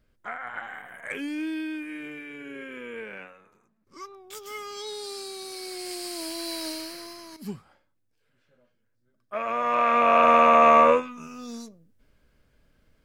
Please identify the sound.
Man Grunt1
Grunt, man, voice